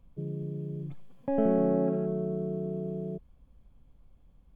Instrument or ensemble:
electric guitar